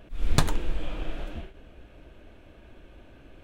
Elevator button pressed. The button is inside the elevator and indicates the floor desired.